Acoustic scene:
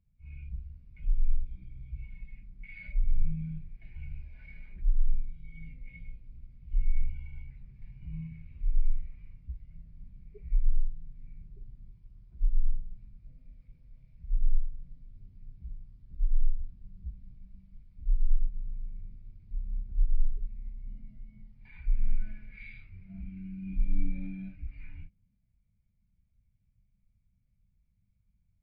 car